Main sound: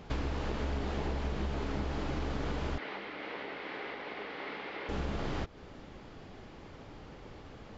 fan